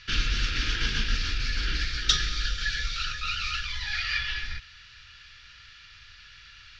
mono field recording made using a homemade mic
in a machine shop, sounds like filename--drill press on and off--nice drone